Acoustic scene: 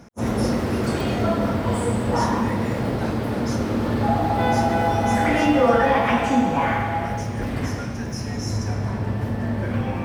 subway station